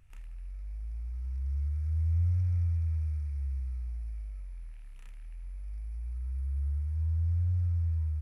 FX Vibration Tool LR
A very powerful vibration tool is recorded here.
Effects, Free, Recording, Vibrator